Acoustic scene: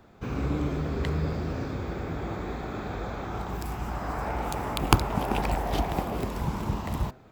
street